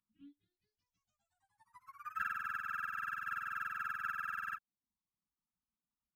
Flying Car - Full Start Fly
AUDACITY
For left channel:
- Cut silence before (0.000s to 0.046s), middle (0.096 to 0.228), and after (0.301 to 0.449) sound
- Cut middle part 0.130 to 0.600
- Effect→Change Speed
Speed Multiplier: 0.800
Percent Change: –20.000
- Effect→Equalization
(18 dB; 20 Hz)
(18 dB; 800 Hz)
(–18 dB; 2000 Hz
(–26 dB; 11 000 Hz)
- Effect→Change Speed
Speed Multiplier: 1.700
Percent Change: 70.0000
- Effect→Repeat…
Number of repeats add: 70 (20 for start fly, 50 for fly)
Select repeats 0 to 20 (0.000s - 1.015s)
- Effect→Sliding Time Scale/Pitch Shift
Initial Temp Change: -50%
Final Tempo Change: 0%
Initial Pitch Shift: –50%
Final Pitch Shift: 0%
- Effect→Sliding Time Scale/Pitch Shift
Initial Temp Change: –50%
Final Tempo Change: 0%
Initial Pitch Shift: –50%
Final Pitch Shift: 0%
- Effect→Sliding Time Scale/Pitch Shift
Initial Temp Change: -50%
Final Tempo Change: 0%
Initial Pitch Shift: –50%
Final Pitch Shift: 0%
For right channel:
- Tracks→Add New→Mono Track
- Copy left track and paste at 0.010 s
animation, flying-car, hanna-barbara, jetsons, xe-bay